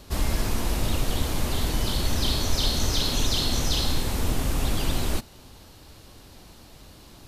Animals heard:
Black-throated Blue Warbler, Ovenbird, Red-eyed Vireo